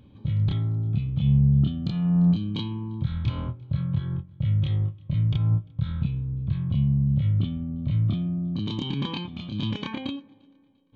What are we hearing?
The Sigil scale has 4 transpositions:
1. C, C♯, E, F, G♯, A
2. C♯, D, F, F♯, A, A♯
3. D, D♯, F♯, G, A♯, B
4. D♯, E, G, G♯, B, C
semitonal progression (steps forward from each previous position):
0, +1, +3, +1, +3, +1, +3
or
0, +3, +1, +3, +1, +3, +1
Mix the transpositions of the scale (submodes) and add blue notes (outside the scale).
Don't be extremely strict on the scale, neither extremely free. 98% of the time follow specific rules (namely use the subscales).
Use the Harley Benton PB-20 SBK Standard Series (all black) or the MODO BASS vst.